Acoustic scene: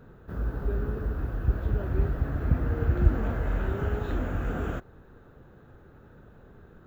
residential area